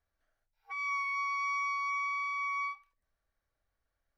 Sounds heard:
wind instrument and woodwind instrument, musical instrument, music